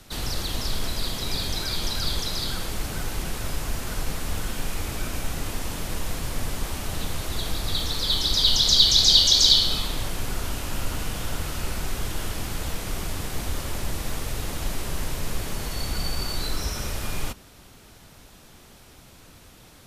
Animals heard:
American Crow, Black-throated Green Warbler, Ovenbird